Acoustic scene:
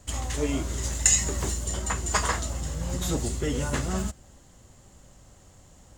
restaurant